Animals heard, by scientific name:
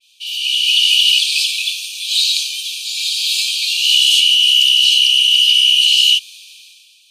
Oecanthus niveus